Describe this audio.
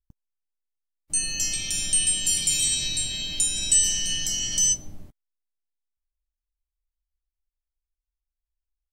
Altar Chimes(Ringtone)
Chimes, Ringtone, Wind